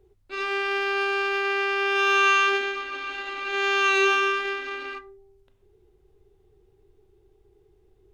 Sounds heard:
bowed string instrument, musical instrument, music